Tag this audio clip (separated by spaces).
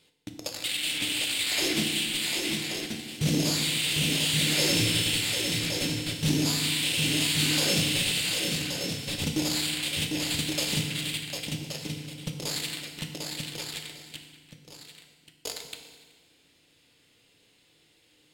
80bpm distortion noise remix